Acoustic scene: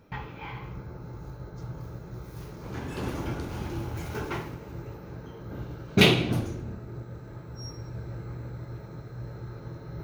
elevator